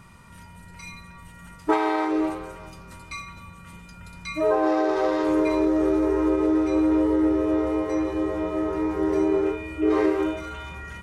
An Amtrak crossing on a sunny afternoon in Santa Barbara (13.4.2016).